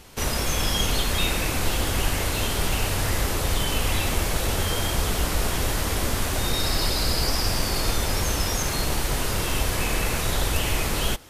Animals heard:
Black-headed Grosbeak, Hermit Thrush, Hermit Warbler, Orange-crowned Warbler